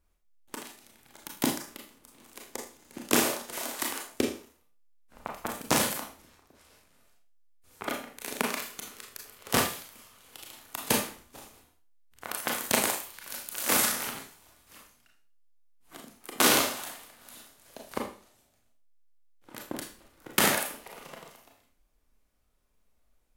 Foley Natural Ice Breaking Sequence Stereo
Sequence, Ice Breaking in Iceland.
Gear : Tascam DR-05
break, breaking, crack, cracking, crunch, crush, foley, ice, ice-crack, iceland, natural, scratch, smash, tascam, winter